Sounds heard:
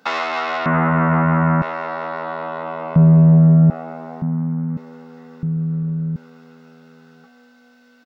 guitar, plucked string instrument, musical instrument, music